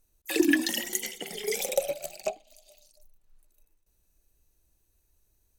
Water being poured into a metalic drink bottle until it is almost full.